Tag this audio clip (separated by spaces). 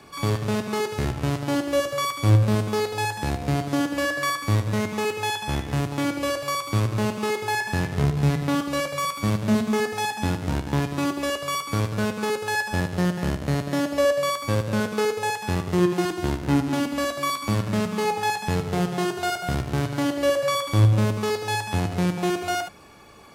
ambient Blofeld drone eerie evolving experimental pad soundscape space wave waves